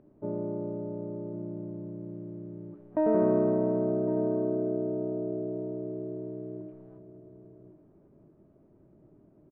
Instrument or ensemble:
electric guitar